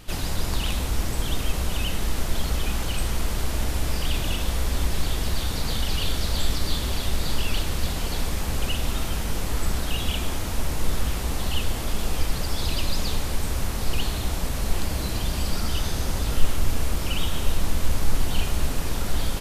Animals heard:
Black-throated Blue Warbler, Chestnut-sided Warbler, Ovenbird, Red-eyed Vireo